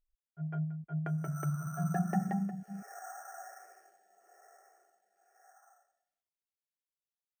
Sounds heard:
marimba and xylophone, mallet percussion, percussion, musical instrument, music